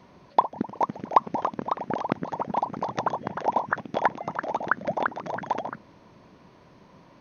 Here's some popping sounds I made out of boredom. I just used my mouth to do the popping sounds and edited all of them in Audacity.
bubble, bubbles, cartoon, effect, mouth, pop, popping, sound